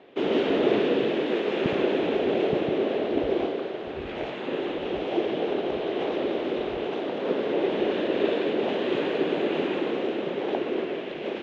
breaking waves
Waves breaking on shore. Southern France, near Palavas-les-Flots, 2006.
ambient, shore, water, waves